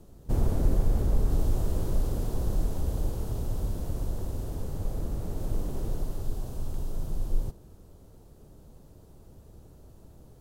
Custom ambiance sound. Made in Audacity
cloudy, whispy, blow, space, eerie, aftermath, suspence, rainy, ghost, somber, town, ambiance, shuttle, wind